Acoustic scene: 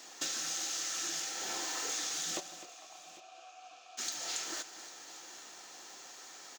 restroom